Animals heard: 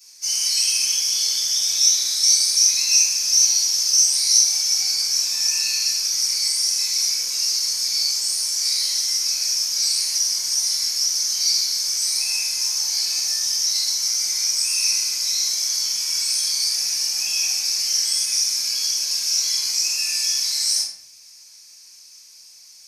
Collared Trogon, Dusky-throated Antshrike, Hauxwell's Thrush, Purple-throated Fruitcrow, Ruddy Pigeon, Spot-winged Antshrike